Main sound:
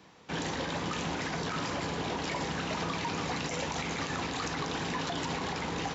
pump